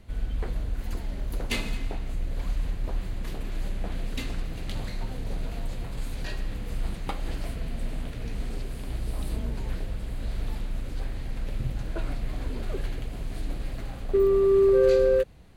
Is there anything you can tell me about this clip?
01-barcelona-bcn-airport-gate39-announcement
Ambience recorded at gate 39 in the Barcelona airport Prat. At 55 seconds, a female flight attendant makes an announcement in 3 languages. Lot's of rustling and shuffling going on.
airport, announcement, barcelona, catalan, distorted, english, female, field-recording, gate-39, spanish, voice